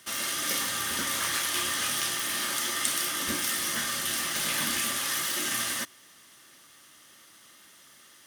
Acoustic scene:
restroom